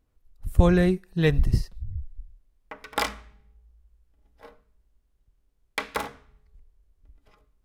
Glasses on table
Recorded with Zoom H1 for a short movie
foley, table